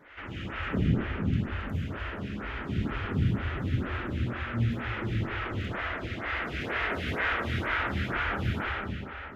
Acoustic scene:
street